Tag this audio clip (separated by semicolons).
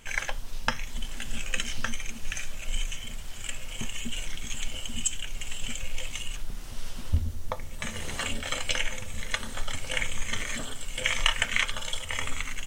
scrape; sample; Foley